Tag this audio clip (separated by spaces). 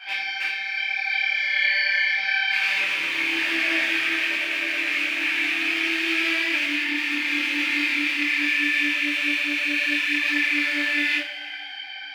guitar feedback